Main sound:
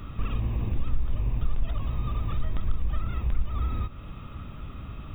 mosquito